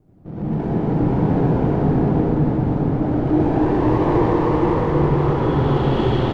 echos in a dome
On a hill in Berlin there is a abandoned radar-station of the us-army. on the top of the tower there is a dome with a very special acoustic. you can hear the people playing with this spatial situation.